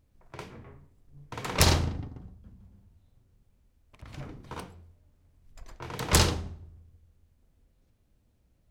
door wood old with inlaid glass close hard rattle or window pane shutter
close, door, glass, hard, inlaid, old, or, pane, rattle, shutter, window, wood